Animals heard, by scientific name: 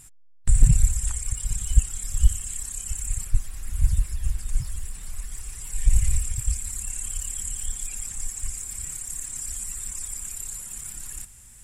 Tettigonia cantans